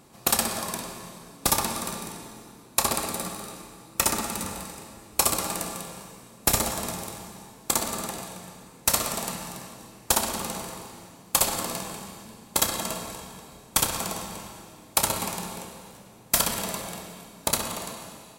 Rules/Reglas [Hits] (G4)
Sonido que se genera por una regla de plástico cada hit es corto pero repetitivo
Sound generated by a ruler, each hit is short and repetitive
effect, hits